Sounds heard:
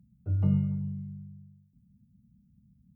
ringtone, telephone, alarm